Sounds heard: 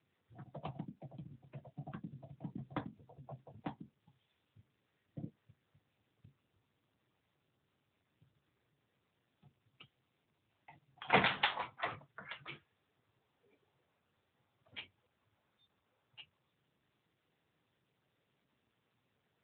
keyboard typing, window open close